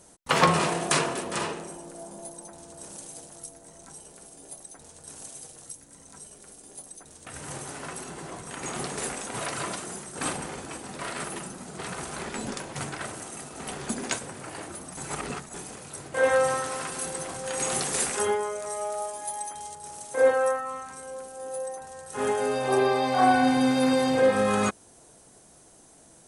sound of ...
future, radio, sounds, space, star, SUN, wave